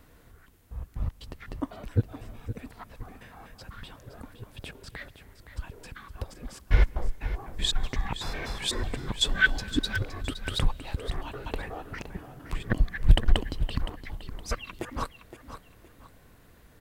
A granular treatment of female voices. The grain length is very long.